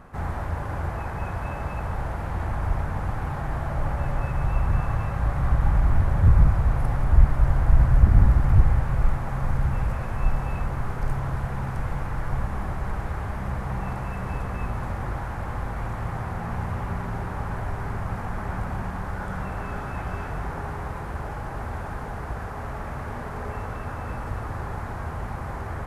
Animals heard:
Tufted Titmouse